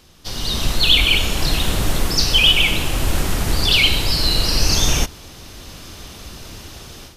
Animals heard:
Black-throated Blue Warbler, Black-throated Green Warbler, Ovenbird, Red-eyed Vireo